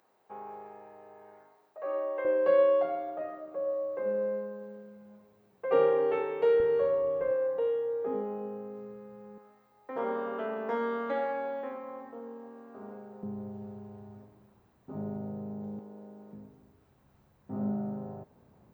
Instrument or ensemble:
solo piano